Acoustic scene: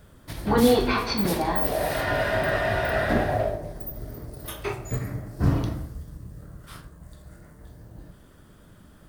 elevator